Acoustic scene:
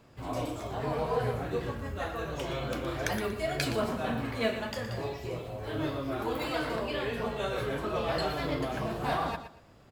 crowded indoor